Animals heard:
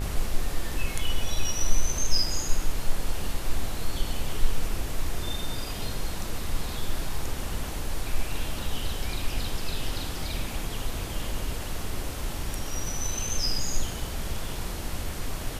Black-throated Green Warbler, Eastern Wood pewee, Hermit Thrush, Ovenbird